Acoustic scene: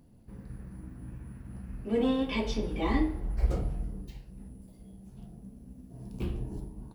elevator